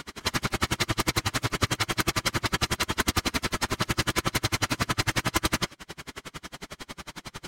Peugeot 205 MKH70 total
Walk around a stationary running Peugeot 205 XS '88 using a DR100 and MKH70.
For everyone who loves organic sounding machines like me. Music.
Car, exterior, Interior, Peugeot, stationary